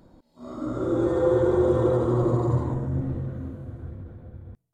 This one is a combination of the plastic soda straw sounds rubbing through the lid of a plastic cup, and some of my vocalizations. Again, it all gets the Audacity pitch-lowering and gverb treatment.
snarl, monster, howl, growl, scream, roar